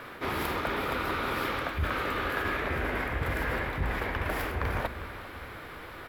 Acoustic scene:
residential area